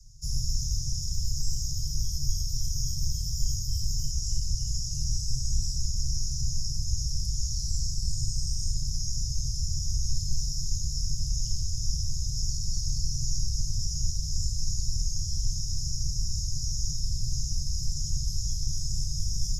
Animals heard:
Buff-throated Woodcreeper